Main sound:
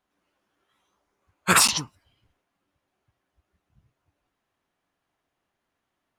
sneeze